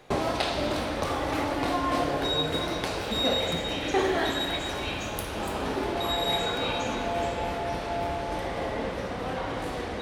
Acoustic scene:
subway station